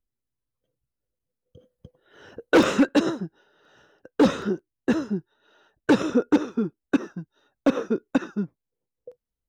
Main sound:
cough